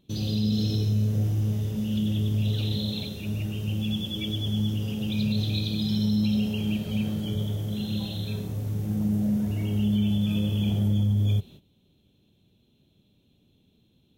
20070722.pinar 1015am
part of the '20070722.pine-woodland' pack that shows the changing nature of sound during a not-so-hot summer morning in Aznalcazar Nature Reserve, S Spain, with trailing numbers in the filename indicating the hour of recording. Many close bird calls (warblers, jays, bee-eaters, Black Kite), a passing airplane, flies and wasps. By 5:11 cicadas begin to warm up... Most bird screeching comes from Blue Jay youngsters, they are noisy indeed
ambiance, birds, donana, environmental-sounds-research, field-recording, forest, insects, nature, south-spain, summer, time-of-day